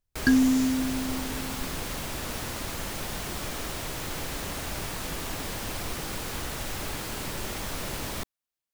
a sanza (or kalimba) multisampled with tiny metallic pieces that produce buzzs